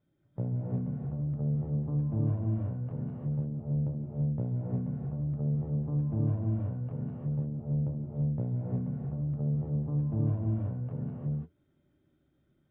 Bass loops 014 short loop 120 bpm
dance, onlybass, hip, bpm, beat, 120bpm, 120, rhythm, groovy, bass, drum-loop, funky, hop, drum, percs, groove, drums, loops, loop